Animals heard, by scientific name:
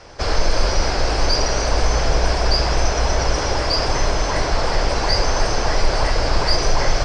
Adenomera marmorata, Leptodactylus notoaktites